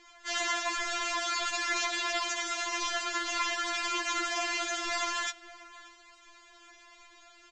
small river
Recorded in south germany, black forest- Zoom H4N
Nature, Peaceful